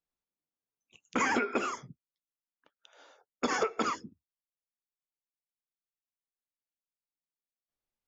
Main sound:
cough